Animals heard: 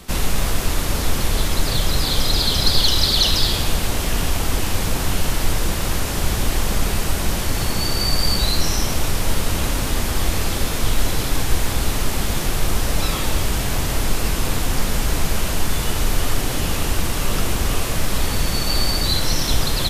Black-throated Green Warbler, Ovenbird, Yellow-bellied Sapsucker